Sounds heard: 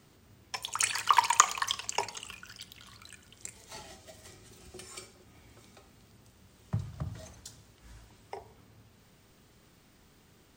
running water